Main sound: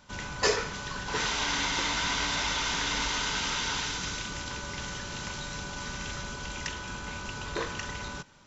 pump